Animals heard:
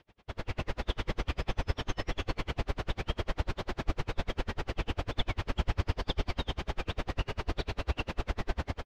Black-headed Grosbeak, Hermit Warbler